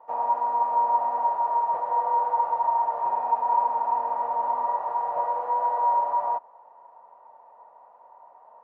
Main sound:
slide rail